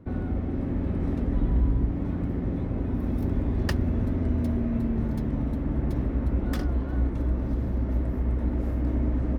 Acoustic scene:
car